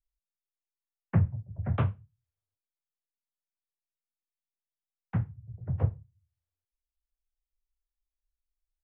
Bass Drum Fx1
A bass drum hit with mallet. Recorded with an AT2020 through a fast track. Edited in Ableton.